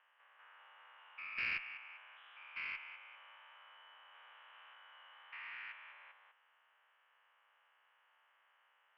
a jackdaw singing in the city. Traffic rumble removed.
city, jackdaw, field-recording, birds